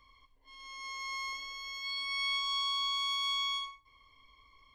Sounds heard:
bowed string instrument, musical instrument, music